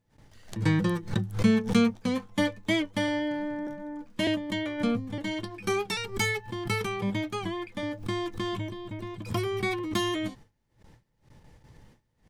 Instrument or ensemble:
acoustic guitar